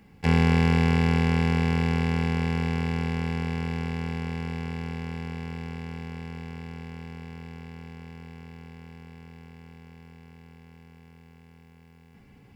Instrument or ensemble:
clavisynth